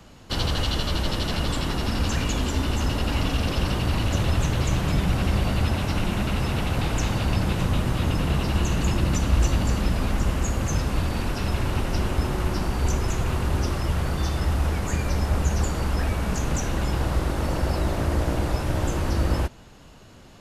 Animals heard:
Ringed Kingfisher, Rufous-capped Warbler